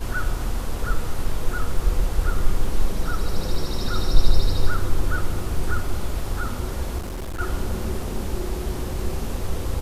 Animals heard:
American Crow, Pine Warbler